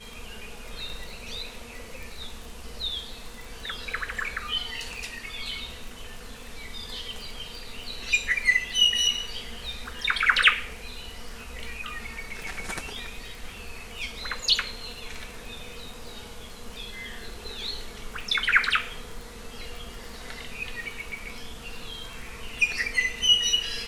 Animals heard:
Apapane, Omao